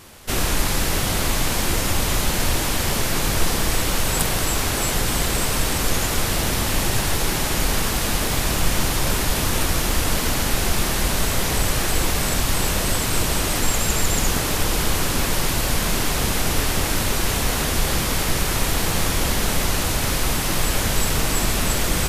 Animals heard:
Golden-crowned Kinglet